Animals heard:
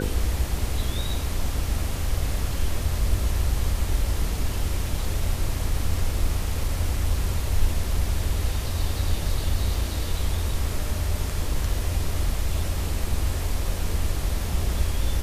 Ovenbird, Yellow-bellied Flycatcher